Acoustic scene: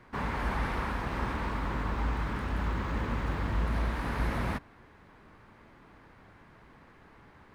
street